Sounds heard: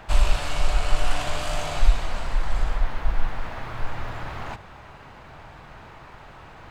engine